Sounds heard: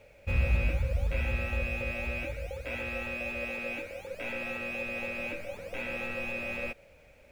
alarm